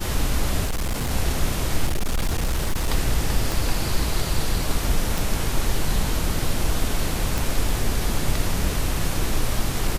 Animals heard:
Pine Warbler